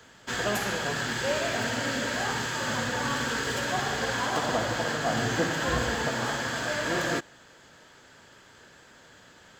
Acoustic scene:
cafe